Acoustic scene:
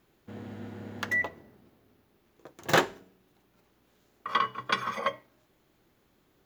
kitchen